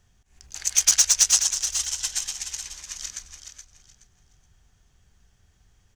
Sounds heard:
rattle, rattle (instrument), percussion, musical instrument, music